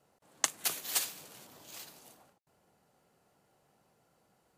Stick Breaking sound from outside.